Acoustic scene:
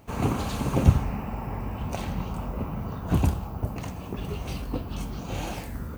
residential area